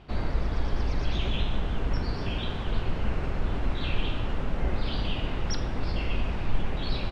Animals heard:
Black-throated Blue Warbler, Hairy Woodpecker, Red-eyed Vireo